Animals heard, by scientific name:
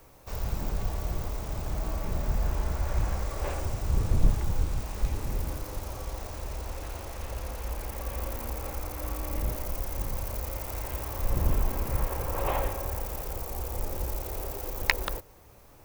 Conocephalus fuscus